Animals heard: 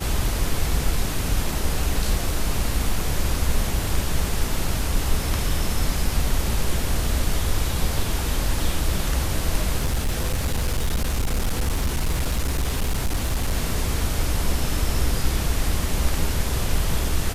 Black-throated Green Warbler